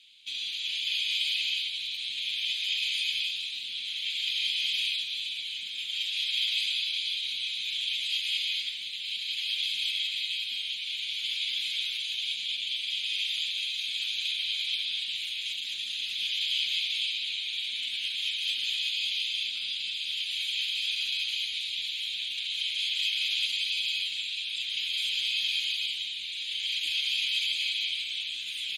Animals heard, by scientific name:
Aleeta curvicosta